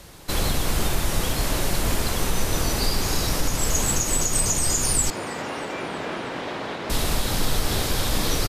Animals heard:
Black-throated Green Warbler, Blackburnian Warbler, Nashville Warbler, Ovenbird